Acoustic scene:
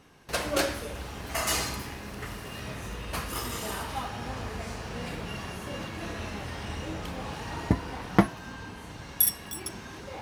restaurant